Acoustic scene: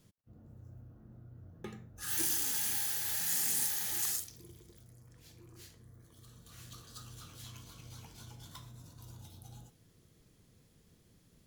restroom